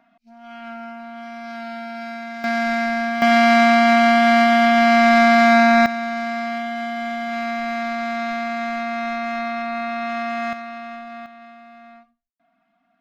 A long held Bb. Ive been using these samples for spectralist acousmatic stuff.